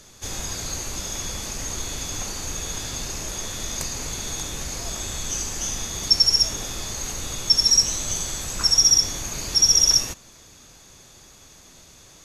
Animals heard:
unidentified bird